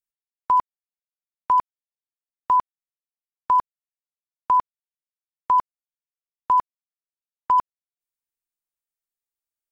Sound before old film.
Edited with Audacity.